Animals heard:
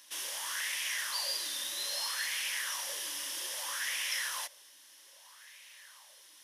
Eastern Wood pewee, Hermit Thrush